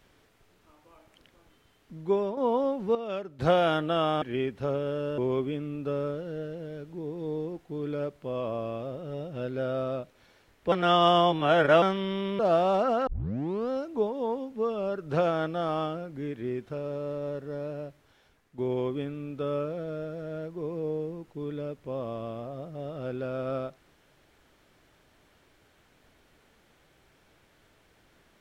music school india
from indian music school , kerala .recited by mr. mohanan
compmusic, gamaka, hindustani, india, music